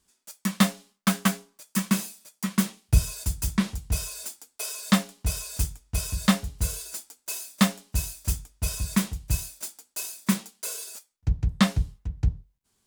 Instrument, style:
drum kit, hiphop